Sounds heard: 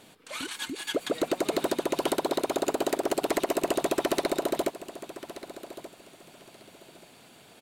motorcycle, motor vehicle (road), vehicle